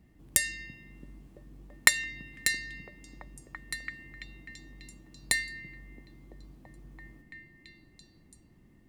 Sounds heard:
tap